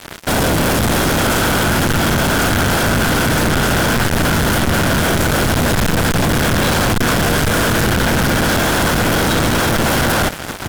ambience in my driveway 07182013 2
Ambience recorded in my driveway at night after heavy rains.
ambience, cars, frogs, insects, night